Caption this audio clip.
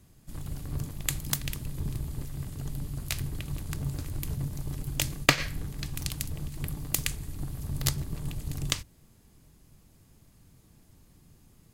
crackling-fireplace-nature-sounds-8012
Fire, crackle, burning, soun, crackling